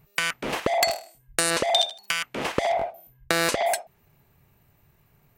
ElctroClacks 125bpm03 LoopCache AbstractPercussion
Abstract Percussion Loops made from field recorded found sounds